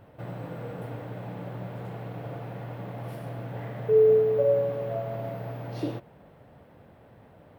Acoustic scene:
elevator